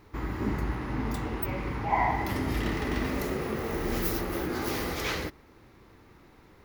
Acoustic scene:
elevator